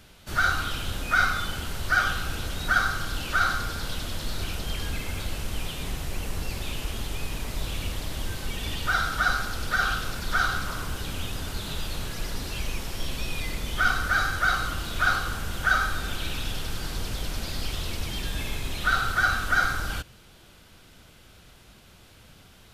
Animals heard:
American Crow, Black-throated Blue Warbler, Chipping Sparrow, Red-eyed Vireo, Rose-breasted Grosbeak, Wood Thrush